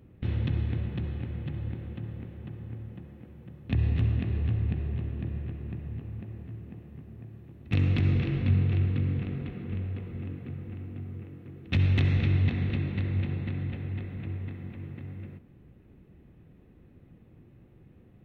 Suspense Bass
Play the note of D to F# on a fender musicmaster bass ran thru Axe-FX. Recorded @ 120BPM